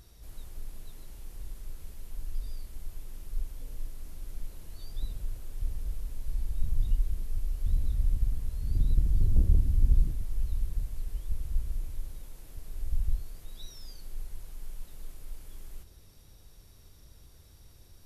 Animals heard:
Hawaii Amakihi, House Finch